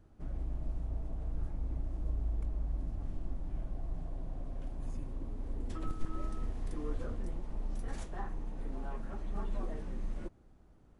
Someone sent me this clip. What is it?
Subway in Washington DC from inside
Subway station in Washington DC. Made in underground station.
subway-undergroung, subway